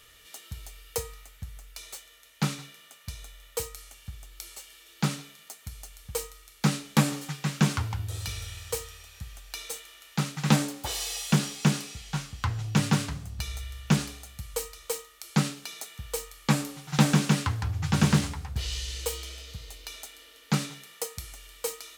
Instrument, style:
drum kit, rock